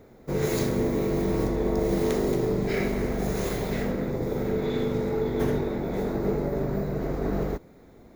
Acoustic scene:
elevator